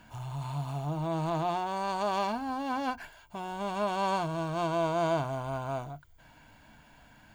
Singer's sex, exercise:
male, arpeggios